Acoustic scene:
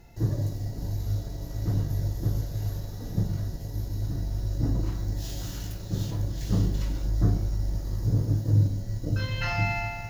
elevator